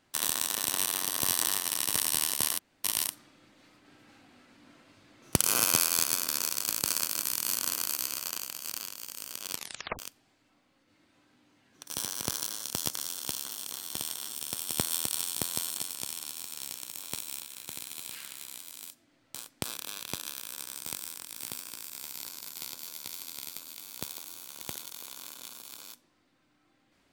Welding MIG metal light
MIG welding process